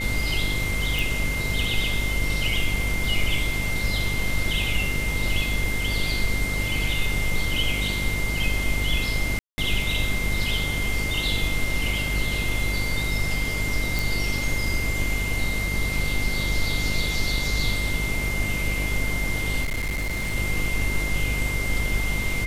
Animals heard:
Ovenbird, Red-eyed Vireo, Winter Wren